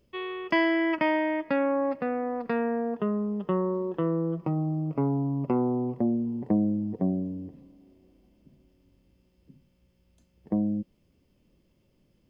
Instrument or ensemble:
electric guitar